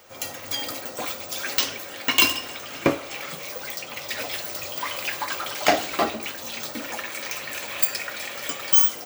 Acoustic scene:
kitchen